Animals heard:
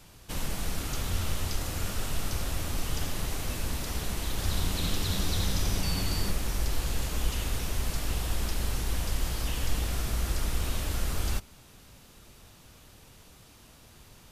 Black-throated Green Warbler, Eastern Chipmunk, Ovenbird, Red-eyed Vireo